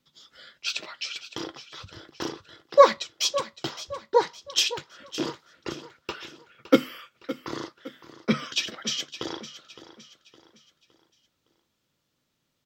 A humorous sputtering car effect made with my mouth.